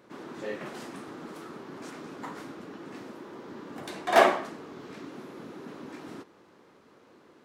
FX - manipular objetos de cocina 6
food, kitchen